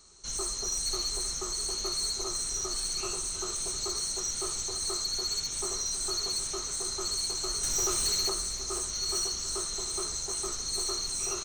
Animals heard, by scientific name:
Boana albomarginata, Boana faber, Scinax alter